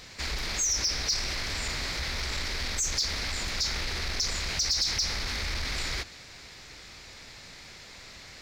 In our garden, this time for the first time, some Spotted Flycatchers
had their nest, using a swallows nest from last year(which made them
build a new one).
The "parents" were feeding two chicks and this recording is pretty much their birdsong.
The recording was done with my Sony HiMD MiniDisc Recorder MZ-NH 1 in the PCM mode and the AEVOX IE-M stereo microphone.
binaural, bird, birdsong, field-recording, flycatcher, nature, spotted